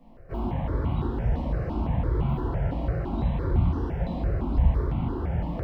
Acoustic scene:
park